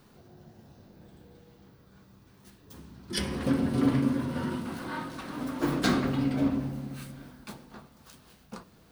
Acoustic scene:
elevator